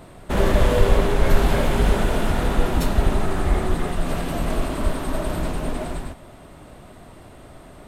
engine3 down
A machine decelerating. A whine stutters and drops revealing the engine noise underneath.
accelerating, decelerating, engine, hum, machine, slowing, slowing-down, train